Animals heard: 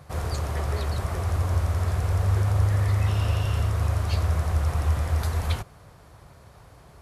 Red-winged Blackbird